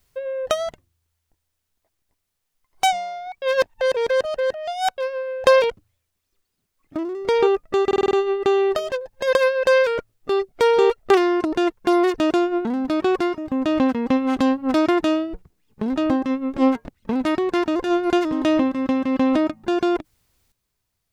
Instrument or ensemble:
acoustic guitar